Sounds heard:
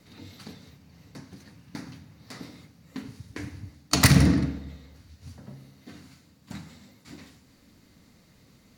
door open close, footsteps